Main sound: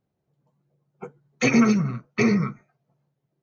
throat clearing